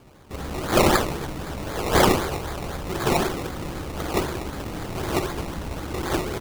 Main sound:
slide rail